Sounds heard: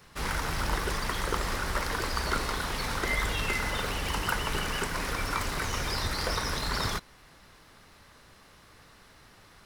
rain, water